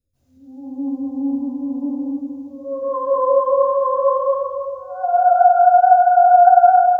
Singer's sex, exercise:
female, long tones